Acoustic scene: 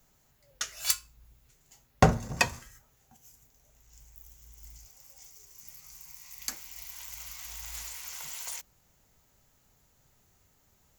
kitchen